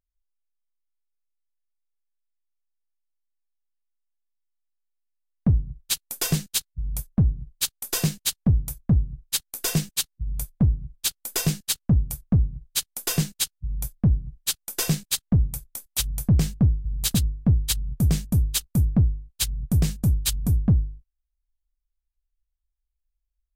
Alger full drums track